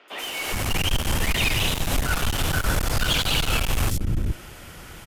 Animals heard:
American Crow, Red-eyed Vireo, Rose-breasted Grosbeak